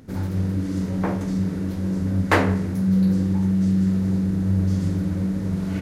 Aalen Hotel Lift Ride
This is a recording of walking from the car-park of the Ramada Treff (Aalen Germany) into the lobby, lift then entering my room.